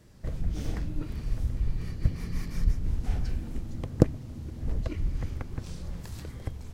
pato pato pato pato pato pato pato cuak!!
The sound of "ducks". Delta of Llobregat. Recorded with a Zoom H1 recorder.
Deltasona, ducks, especies, Llobregat, patos, sonidos, sounds